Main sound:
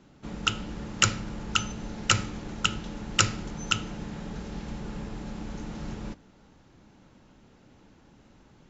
valve